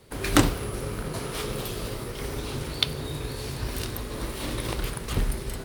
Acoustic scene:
elevator